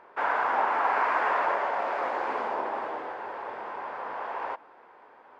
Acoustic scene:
street